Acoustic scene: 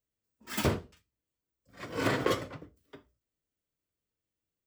kitchen